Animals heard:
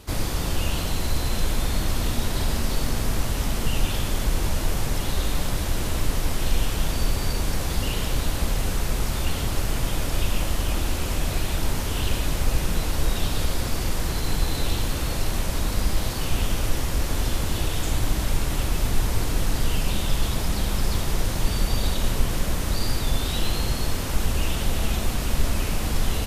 Black-throated Green Warbler, Eastern Wood pewee, Ovenbird, Red-eyed Vireo, Winter Wren